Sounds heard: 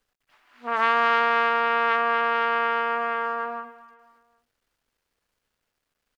trumpet, brass instrument, musical instrument, music